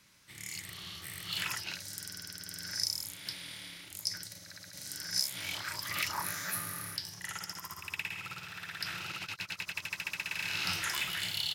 granular synthesizer waterdrops
This is a processed waveform of waterdrops. I made it with fruity loops granulizer. Enjoy :)
synthesizer, liquid, noise, soundeffect, sounddesign, digital, processed, sci-fi, waterdrops, granular, fx, soundesign, abstract, future, sfx, h2o, glitch, strange, water, weird, sound-design, freaky, filtering, pouring, effect, synth